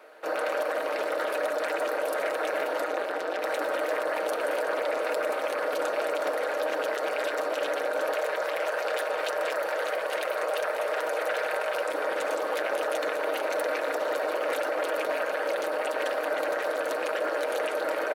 Heater sausages with bubbling water
heater, hotdog